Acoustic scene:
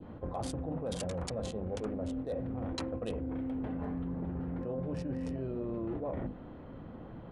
restaurant